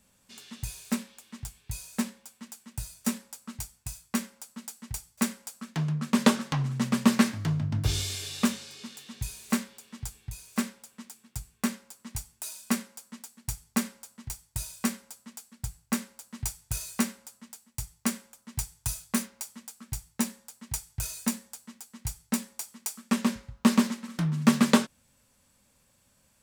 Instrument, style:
drum kit, funk